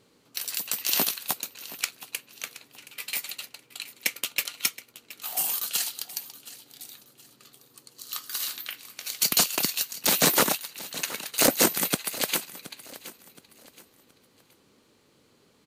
coins being shaken around and loaded into paper sleeves
sorry, it clips a little bit
bank, cash, clipping, coins, distorted, foley, money